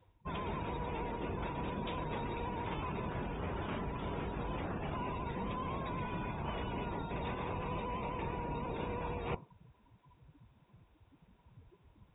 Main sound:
mosquito